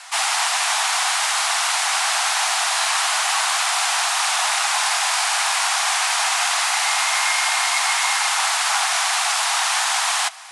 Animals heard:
Pileated Woodpecker